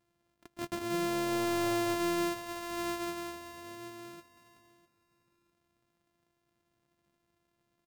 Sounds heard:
breathing, respiratory sounds